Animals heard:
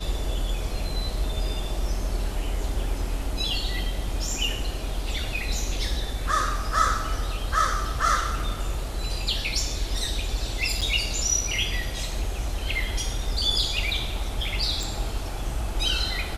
American Crow, Black-capped Chickadee, Gray Catbird